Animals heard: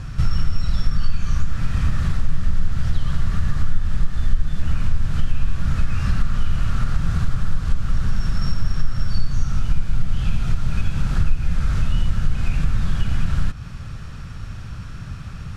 American Crow, American Robin, Black-throated Green Warbler, Red-eyed Vireo, Song Sparrow